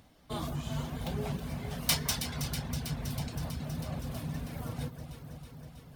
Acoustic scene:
crowded indoor